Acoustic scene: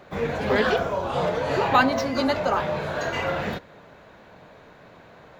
crowded indoor